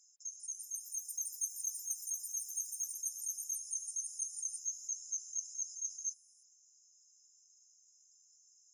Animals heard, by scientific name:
Anaxipha tinnulenta